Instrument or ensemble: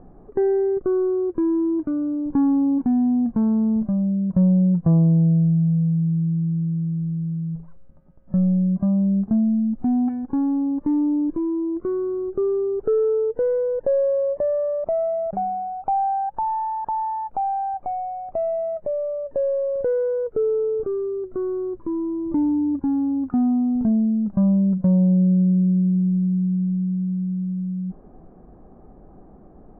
electric guitar